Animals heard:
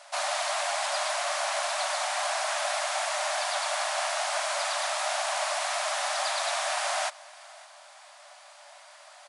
American Goldfinch